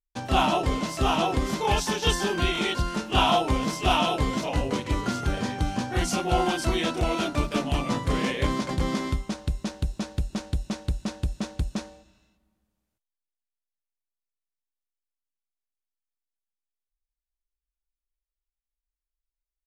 Flowers Flowers (goofy song)
A quirky weird song of dead people singing about flowers. Maybe good for a musical about zombies? ha! I did all the singing voices and also I created the music with my Yamaha keyboard. Mixed it on my roland vs-840
funny, goofy, humor, jolly, joy, laugh, laughter, short, song